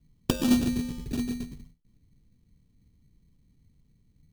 32 vase ping wobble
taken from a random sampled tour of my kitchen with a microphone.